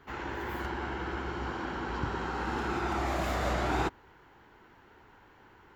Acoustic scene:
street